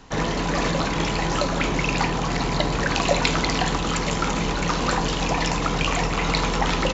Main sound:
pump